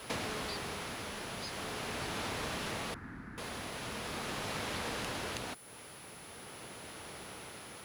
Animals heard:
Hawaii Amakihi